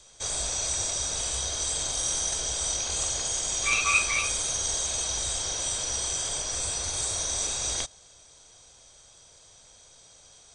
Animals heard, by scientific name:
Boana albomarginata